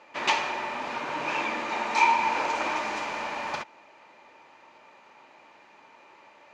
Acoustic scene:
elevator